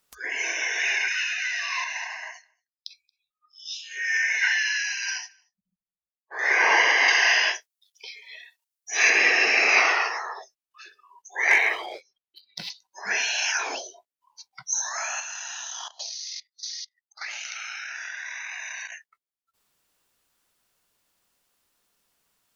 Xenomorph noises two
Alien, creepy, weird